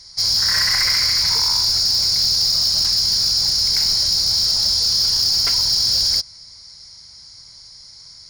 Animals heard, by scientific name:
Boana albopunctata